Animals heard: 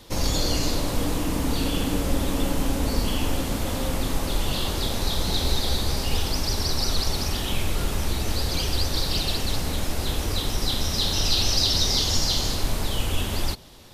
Chestnut-sided Warbler, Northern Parula, Ovenbird, Red-eyed Vireo